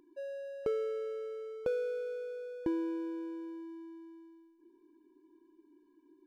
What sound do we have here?
4-tone chime WESTMINSTER
A simple and short 4-tone chime that sound like westminster.
bell, chime, ding, microphone, pa, ping, ring